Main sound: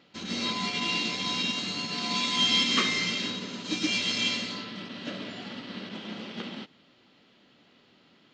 power saw